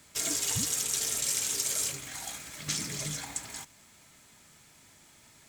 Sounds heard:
running water